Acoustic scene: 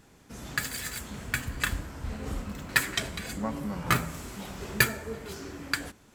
restaurant